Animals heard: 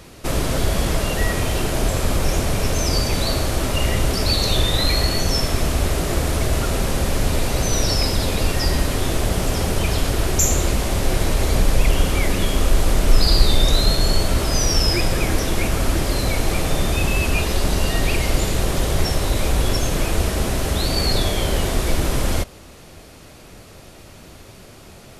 Eastern Wood-Pewee, Gray Catbird, Northern Cardinal, Red-winged Blackbird, unidentified bird